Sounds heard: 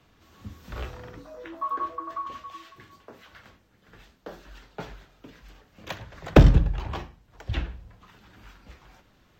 footsteps, phone ringing, window open close